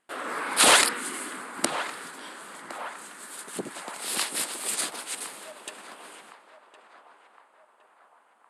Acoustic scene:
street